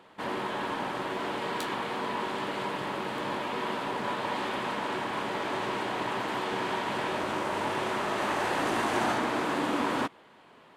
Noise of ventilation.
Recorded 2012-09-28 01:30 pm.
noise, Omsk, Russia, ventilation